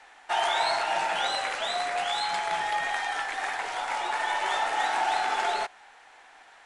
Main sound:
clapping